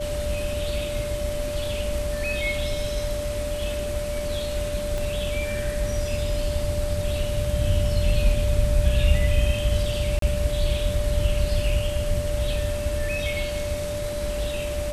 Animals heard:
Red-eyed Vireo, Wood Thrush